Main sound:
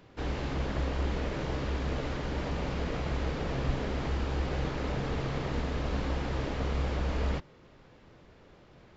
fan